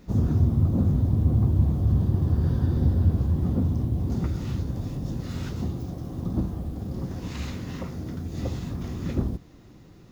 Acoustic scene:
car